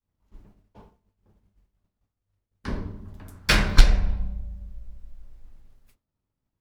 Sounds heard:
slam, door, domestic sounds and home sounds